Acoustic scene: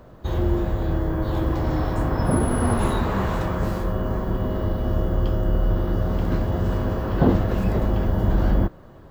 bus